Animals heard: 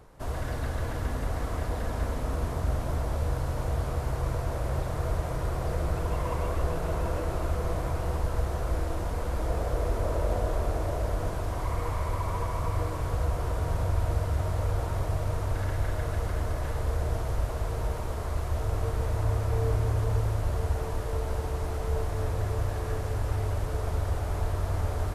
Yellow-bellied Sapsucker